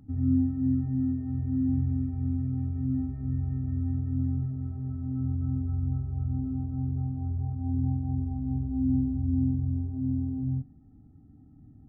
Synthesized drone.
Created using the Electribe 2 with its synth engine.
Post-processing was done in Cubase
More stuff in a similar vein:
tension, space, synthesized, deep, ambience, haunting, soundscape, low, drone, intense, eerie, dark, horror, atmosphere, bordun, epic, scary, creepy, cinematic, sci-fi, alien, synth, spooky, suspence, ambient, mystical, Halloween, noise, pad